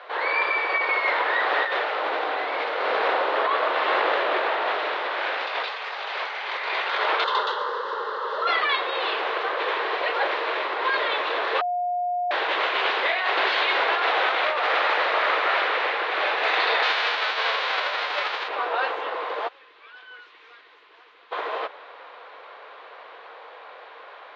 Amusement park attraction ride
rides, attraction, park, amusement